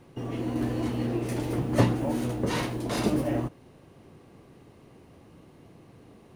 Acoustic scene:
cafe